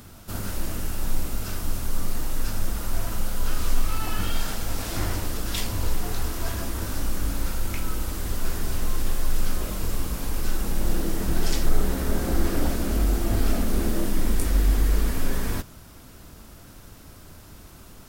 indoors ambient room tone 1
indoors, room, tone, ambient